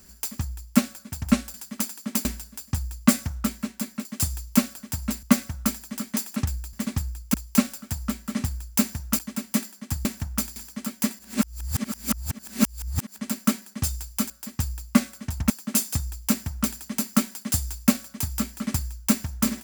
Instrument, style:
drum kit, dance